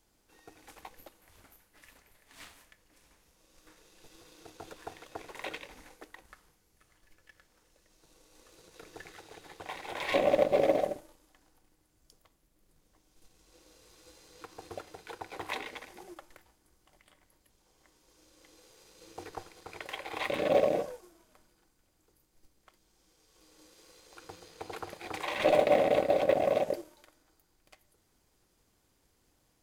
Old Coffee Maker
Old 90's Polish Zelmer coffee maker with filters recorded with Zoom H4n.
coffee-maker, strange, zelmer, polish, h4n, appliance, household, sound, poland, coffee, Hot, home-appliance, water, cup, zoom-h4n, abstract, home, electric, machine